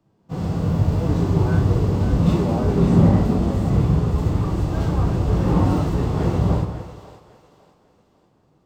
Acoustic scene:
subway